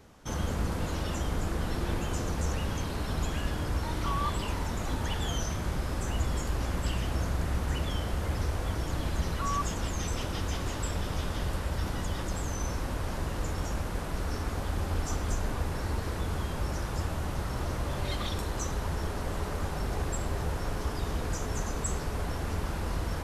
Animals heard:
Orange-fronted Parakeet